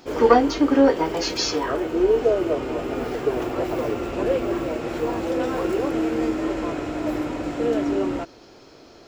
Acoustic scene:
subway